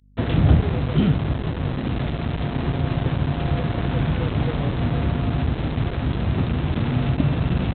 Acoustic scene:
subway